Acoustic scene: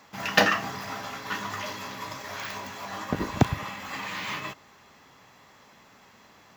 restroom